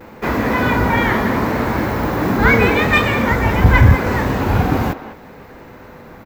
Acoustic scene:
park